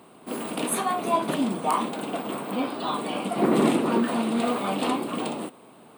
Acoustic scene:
bus